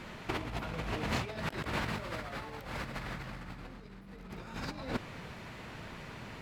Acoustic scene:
restaurant